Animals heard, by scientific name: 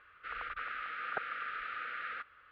Poecilimon affinis